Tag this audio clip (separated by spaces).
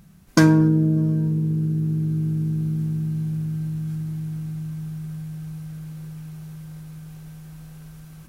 Scary Sreamer